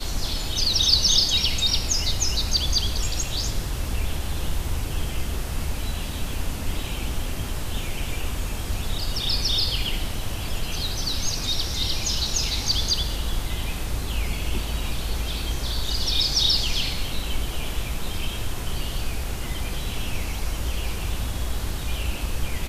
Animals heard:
Indigo Bunting, Mourning Warbler, Ovenbird, Red-eyed Vireo